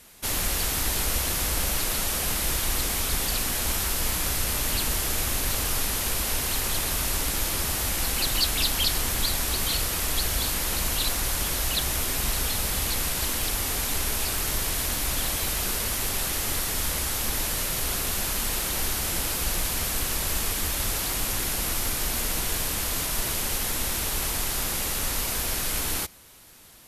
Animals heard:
House Finch